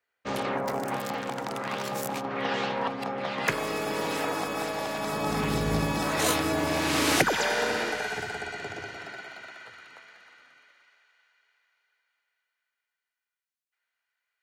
What a dramatic mystery theme would sound like in the year 2100.
Created using sampling, analog synthesis, and granular synthesis.